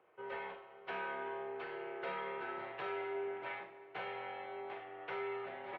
acoustic gutar
funny, free, acustic, gutar